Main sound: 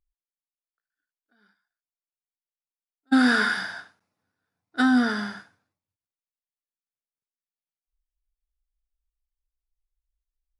sigh